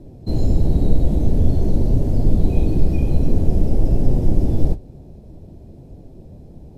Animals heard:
Black-throated Green Warbler, Blue Jay, Winter Wren